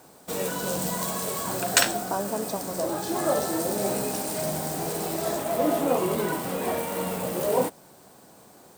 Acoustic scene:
restaurant